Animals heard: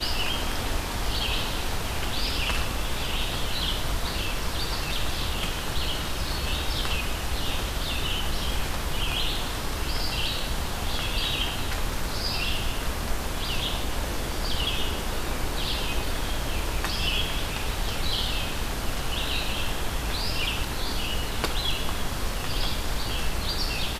Red-eyed Vireo